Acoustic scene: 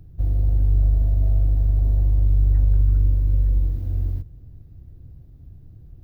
car